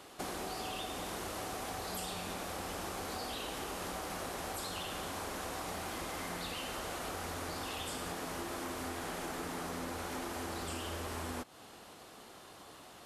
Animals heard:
Red-eyed Vireo